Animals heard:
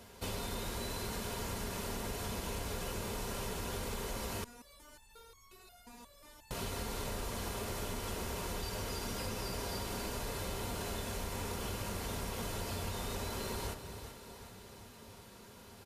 Eastern Wood pewee, Yellow-rumped Warbler